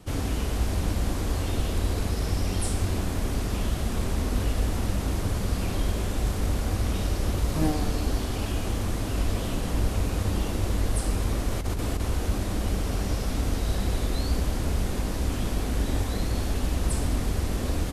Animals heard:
Eastern Wood-Pewee